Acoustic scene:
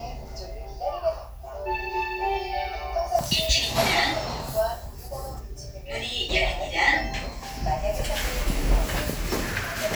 elevator